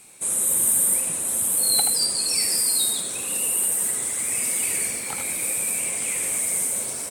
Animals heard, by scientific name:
Birrima castanea